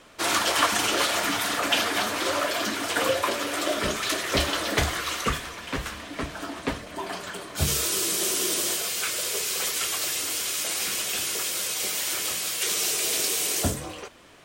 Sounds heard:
footsteps, running water, toilet flushing